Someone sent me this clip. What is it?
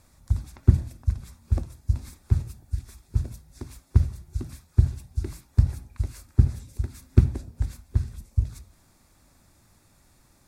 Footsteps, medium pace on wood floor with socks